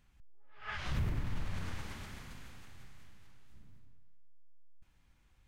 Swoosh Explosion
An exploding swoosh sound effect